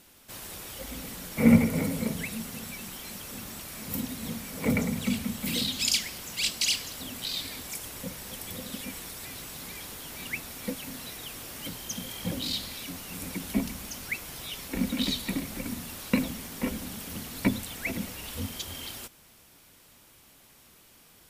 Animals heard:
Fork-tailed Drongo, White-browed Sparrow-Weaver